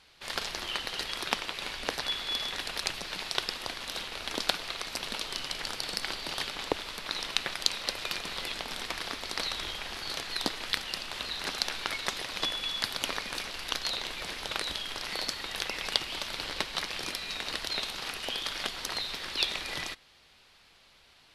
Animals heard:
Apapane, Hawaii Amakihi, Iiwi